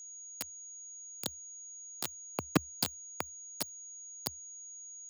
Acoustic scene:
park